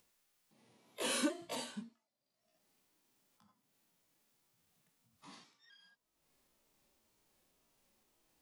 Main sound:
cough